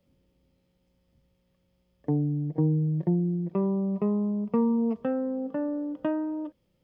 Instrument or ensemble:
electric guitar